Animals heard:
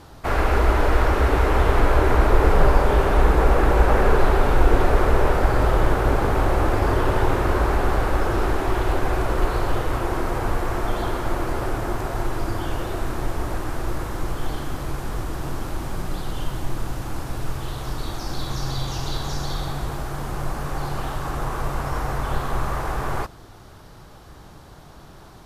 Ovenbird, Red-eyed Vireo